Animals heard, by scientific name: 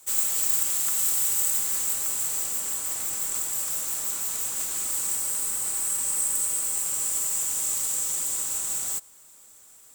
Tettigonia cantans